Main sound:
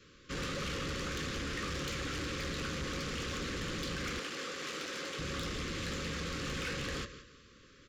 pump